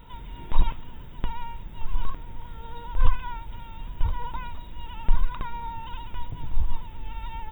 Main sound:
mosquito